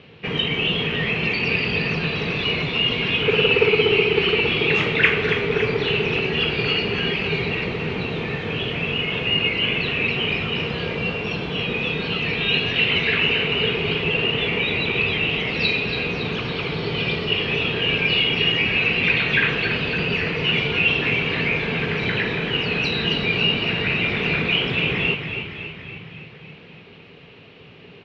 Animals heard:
Hawaii Amakihi, Omao, Red-billed Leiothrix, Warbling White-eye